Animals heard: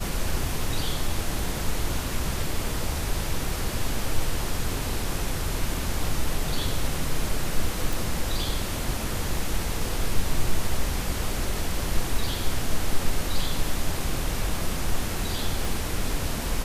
Yellow-bellied Flycatcher